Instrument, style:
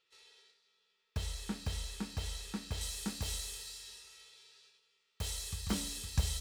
drum kit, rock